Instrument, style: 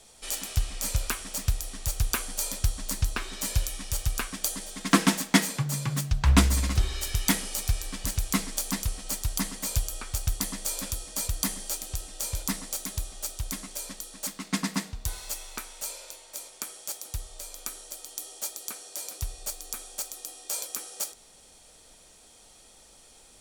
drum kit, jazz